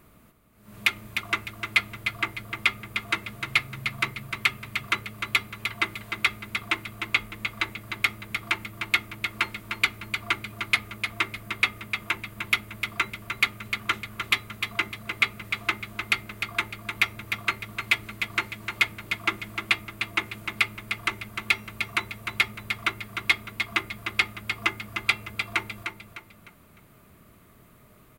Kello käy melko nopeasti. (Gustav Becker)
Paikka/Place: Suomi / Finland / Nummela
Aika/Date: 23.05.1992